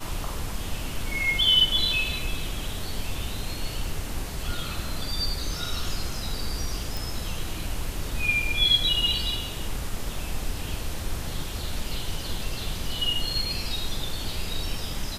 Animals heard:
American Crow, Eastern Wood pewee, Hermit Thrush, Ovenbird, Red-eyed Vireo, Winter Wren, Yellow-bellied Sapsucker